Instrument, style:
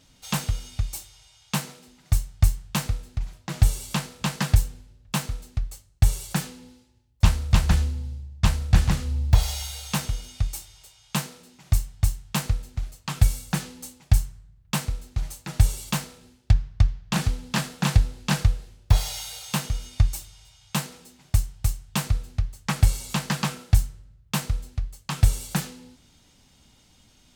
drum kit, funk